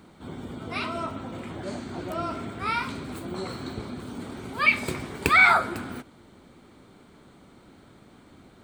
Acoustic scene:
park